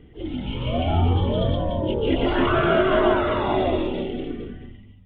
Oh WoW2
Audio, Background, Effect, Electronic, Funny, Sound, Spooky